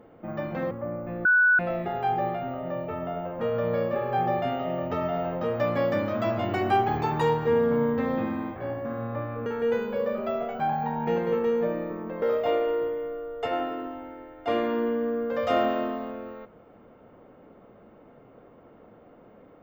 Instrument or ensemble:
solo piano